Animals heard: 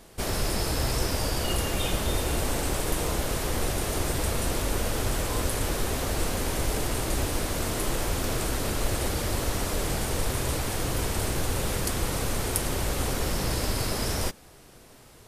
Hermit Thrush, Orange-crowned Warbler